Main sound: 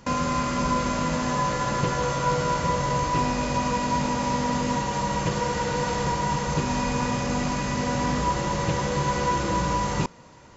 slide rail